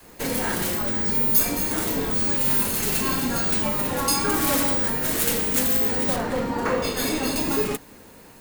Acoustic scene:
cafe